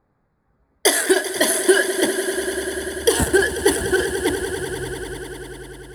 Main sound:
cough